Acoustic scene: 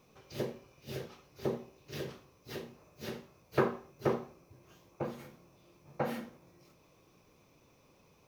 kitchen